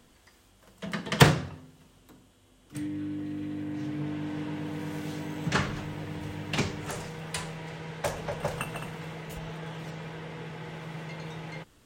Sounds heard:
microwave, phone ringing, window open close